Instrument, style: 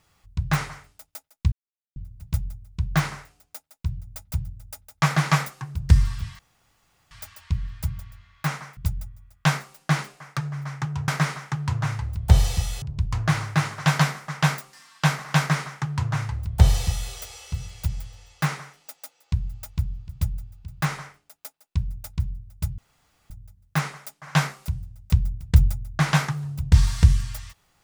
drum kit, hiphop